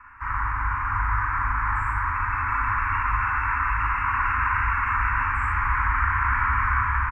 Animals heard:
Northern Flicker, Ovenbird, Song Sparrow